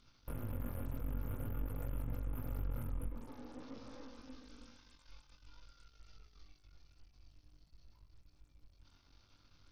Oil burner shutdown
Shutdown of an oil burner used in central heating systems.